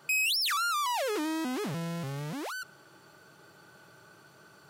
sample of a REAL syn drum-unedited-recorded direct thru Balari tube pre into MOTU/Digi Performer setup.